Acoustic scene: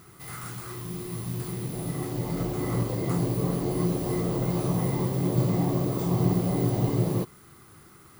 elevator